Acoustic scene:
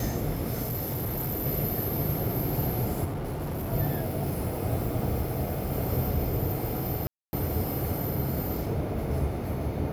subway